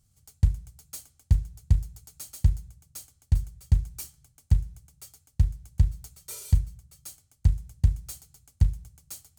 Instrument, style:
drum kit, funk